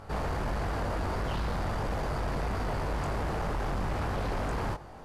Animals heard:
unidentified bird